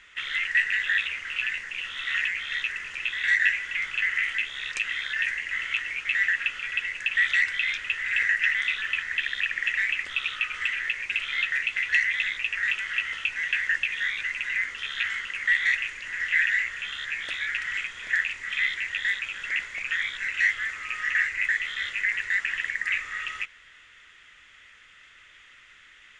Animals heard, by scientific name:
Boana bischoffi, Dendropsophus nahdereri, Scinax perereca, Sphaenorhynchus surdus